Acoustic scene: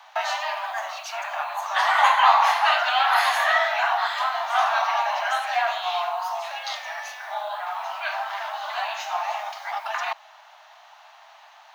crowded indoor